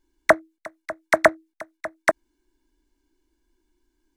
tec2011 3-126bpm
Minimal techy loop @ 126 bpm.
126bpm, loop, minimal, percussive, sound, tech, techno